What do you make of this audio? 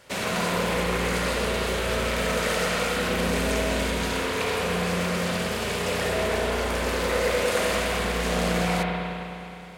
Roman baths water flows
Strasbourg old municipal baths, roman baths , the water flows.
1 boom schoeps MK41 close
2 and 3 Stereo Schoeps ORTF
liquid, water, roman, bath, drip